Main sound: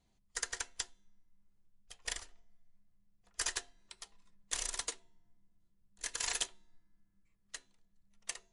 washing machine